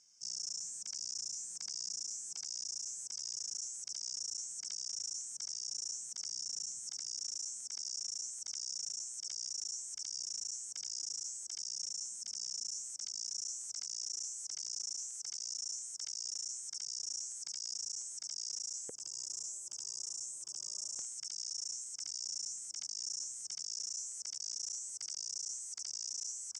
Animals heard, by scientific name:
Amphipsalta zelandica